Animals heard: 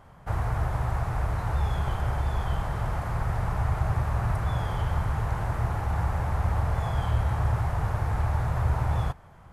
Blue Jay